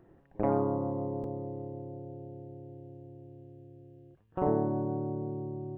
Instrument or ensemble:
electric guitar